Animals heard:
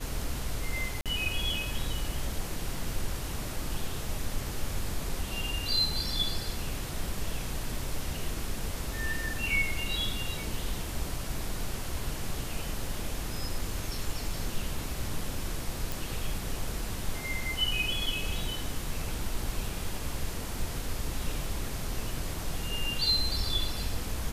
Hermit Thrush, Red-eyed Vireo